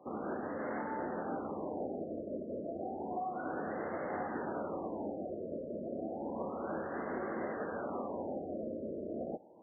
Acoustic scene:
crowded indoor